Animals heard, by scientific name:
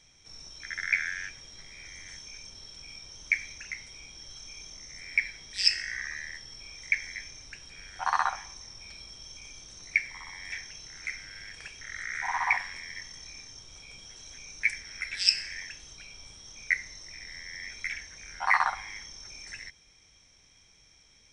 Dendropsophus minutus, Leptodactylus podicipinus, Phyllomedusa sauvagii, Pithecopus azureus